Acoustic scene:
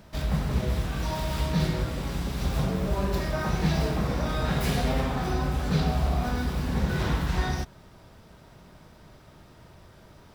restaurant